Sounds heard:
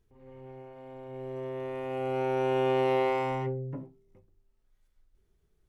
bowed string instrument, musical instrument, music